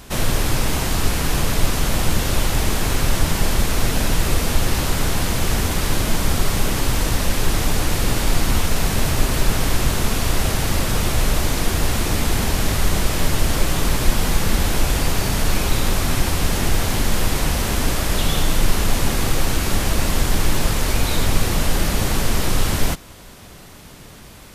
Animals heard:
Blue-headed Vireo